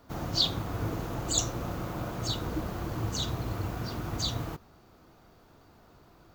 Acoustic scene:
park